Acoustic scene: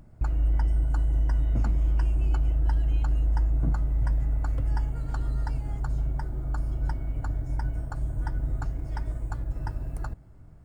car